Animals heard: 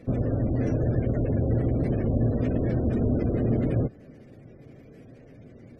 American Crow